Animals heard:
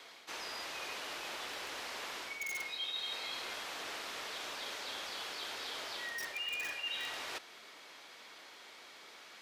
Black-throated Green Warbler, Hermit Thrush, Ovenbird